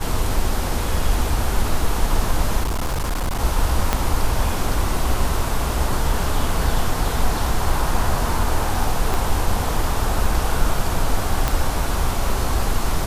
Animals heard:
Ovenbird